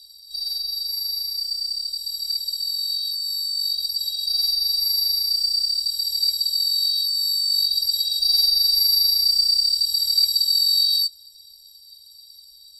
I tried to create the sound that is sometimes generated when the railway wagon's iron wheels do not match the rails in a sharp bend. Took me several minutes with the waveform generator and modulation by means of a tone generator.